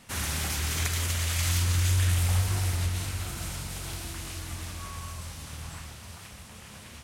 201006 Tichindeal VillageOutskirt Evening st
An early autumn evening on the outskirts of the Transsylvanian village of Țichindeal/Romania. Crows and jackdaws can be heard, as well as some villagers talking and a car passes on the muddy street in the middle of the recording.
Recorded with a Rode NT-SF1 and matrixed to stereo.
Romania, Transsylvania, countryside, field-recording, birds, ambience, people, rural, village